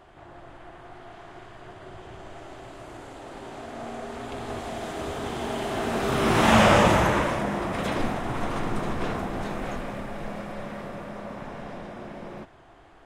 Heavy Trucks pass by - Fast Speed
Highway near Itaguaí Port, quiet ambience by roadside. Heavy cargo trucks pass by left to right and right to left. A few cars and small motorcycles pass by as well.
Fast speed.
Some birds on background.
• Audio Technica BP4025
• Sound Devices 788
cars, highway, pass, passing, road, traffic, trucks